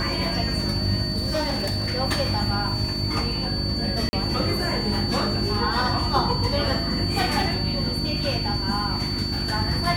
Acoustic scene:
restaurant